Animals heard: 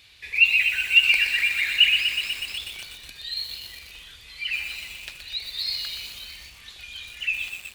Hawaii Akepa, Hawaii Amakihi, Red-billed Leiothrix